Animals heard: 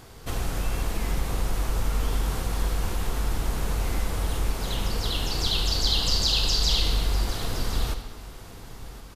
Ovenbird, Red-breasted Nuthatch